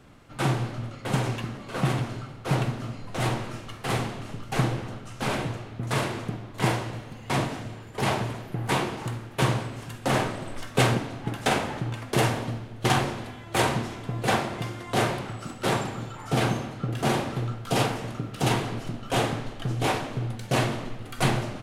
Street protest due to electrical power shutdown, Buenos Aires, Feb. 2015
Aires, batucada, Buenos, gritos, protesta, Riot, street-protest